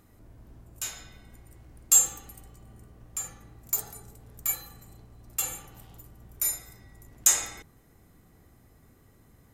metal clanking
clanking, clank, metal, echo